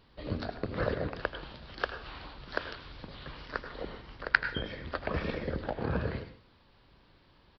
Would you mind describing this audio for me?
Bull Dog Licking Himself 1
My old english bull dog licking himself, recorded up close. Very good for gross monster sounds.